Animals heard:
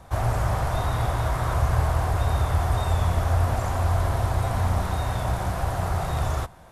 Blue Jay